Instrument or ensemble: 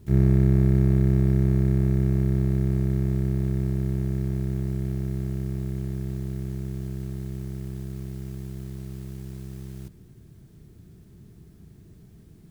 clavisynth